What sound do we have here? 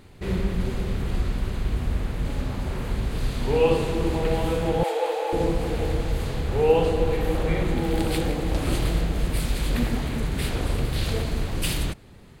08-kiev-church-priest-blessing
Inside an orthodox church in kiev, we can hear hushed voices and a priest blessing people.
blessing, church, field-recording, kiev, orthodox, priest